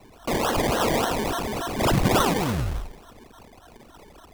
Laser02rev
Retro laser sound. Made on an Alesis Micron.
synthesizer, alesis, micron, laser, sci-fi, zap